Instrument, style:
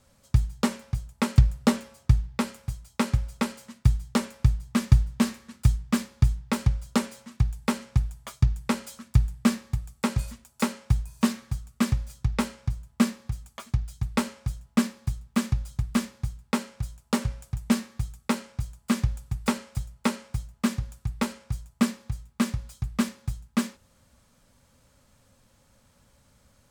drum kit, rock